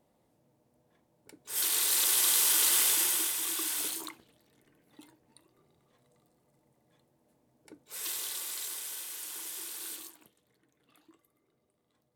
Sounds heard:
water tap and faucet, domestic sounds and home sounds